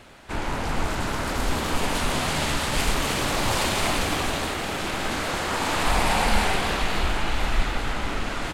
сars driving dirt 1
Cars driving on a dirt. Early spring. Oktyabrskiy bridge.
Recorded 31-03-2013.
XY-stereo.
Tascam DR-40, deadcat.
city, dirt, rumble, slush